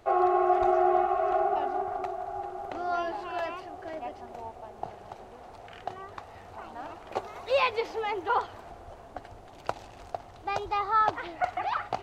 08092014 Torzym train sound
Fieldrecording made during field pilot reseach (Moving modernization
project conducted in the Department of Ethnology and Cultural
Anthropology at Adam Mickiewicz University in Poznan by Agata Stanisz
and Waldemar Kuligowski). Ambience of
the center of Torzym (Lubusz) near of the national road no. 92. In the background the sound of passing by train.
Recordist: Robert Rydzewski. Editor: Agata Stanisz. Recorder:
Zoom h4n with shotgun.
train, lubusz, traffic, fieldrecording